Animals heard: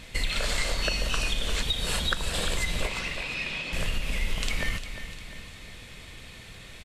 Apapane, Iiwi, Red-billed Leiothrix